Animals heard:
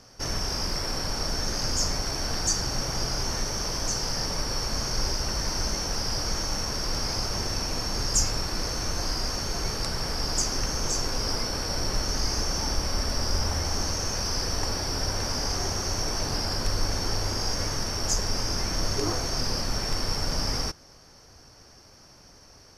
Rufous-capped Warbler